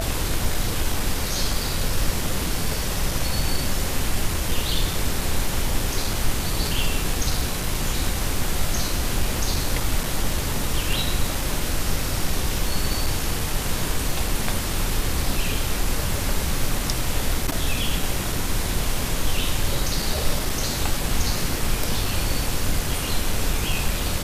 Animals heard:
Black-throated Green Warbler, Least Flycatcher, Red-eyed Vireo